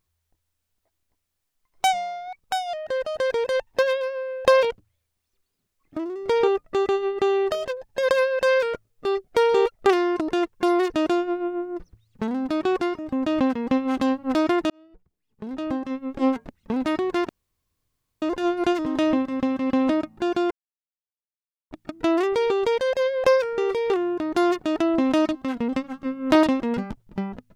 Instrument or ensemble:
acoustic guitar